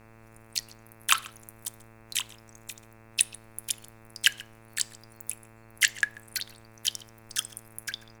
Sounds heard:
drip, liquid